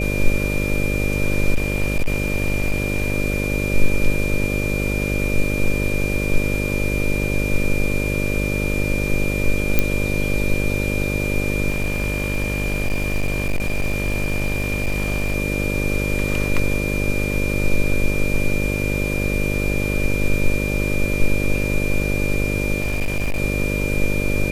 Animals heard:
Ovenbird, Swainson's Thrush